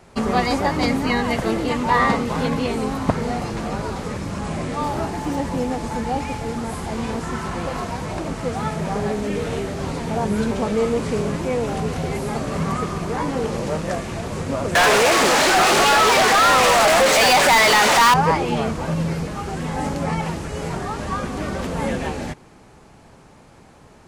zoo waitinginline
Walking through the Miami Metro Zoo with Olympus DS-40 and Sony ECMDS70P. Waiting in line outside the zoo.
animals, field-recording, zoo